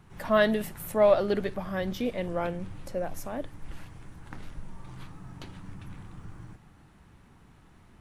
Baseball bat dropping on cement then running
baseball, fall, cement, bat, pole